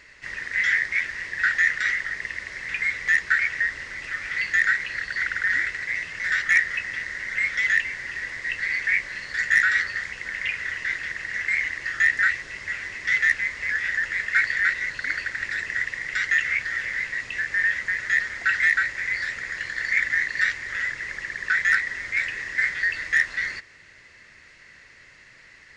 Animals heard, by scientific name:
Boana bischoffi, Boana leptolineata, Leptodactylus latrans, Sphaenorhynchus surdus